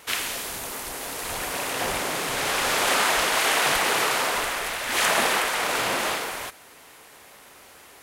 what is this
Southsea shore. Recorded with Zoom H4n
lapping, water